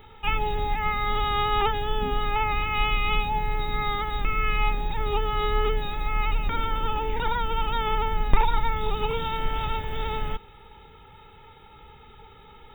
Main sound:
mosquito